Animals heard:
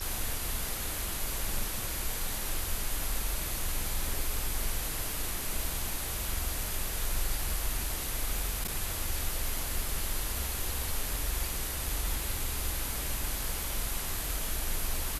Hawaii Amakihi